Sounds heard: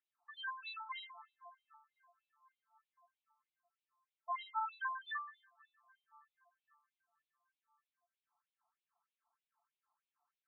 ringtone, telephone, alarm